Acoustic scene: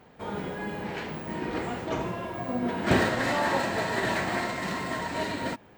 cafe